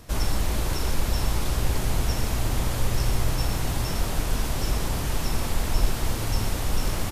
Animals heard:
Red Squirrel